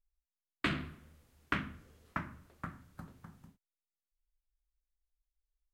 10-2 a tennis ball
bouncing tennis ball
CZ, Czech